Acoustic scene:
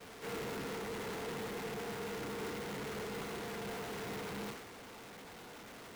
subway